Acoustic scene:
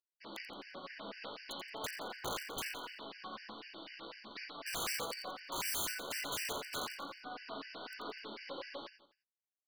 cafe